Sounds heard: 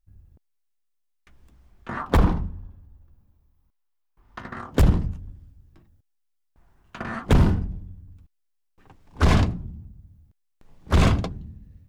truck, motor vehicle (road), vehicle